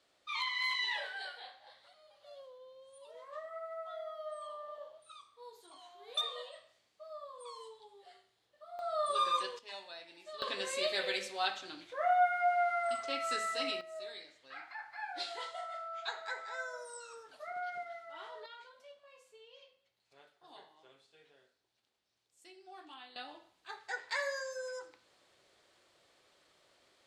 Two small but loud dogs tuning in to the ancient call of the wild from primordial doglore recorded with DS-40.
song, canine, howl, inside, singing, dog